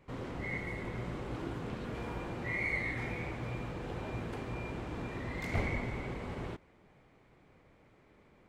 Train Whistle
This is a recording I made of the train conductor blowing his whistle. Made with a Rode NT4 hooked upto a Zoom H4n
Wynyard, Whistle, Conductor, Train, Station